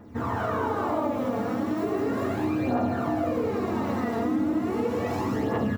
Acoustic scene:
crowded indoor